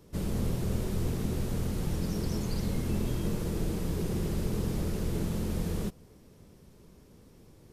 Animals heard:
Dark-eyed Junco, Hermit Thrush, Magnolia Warbler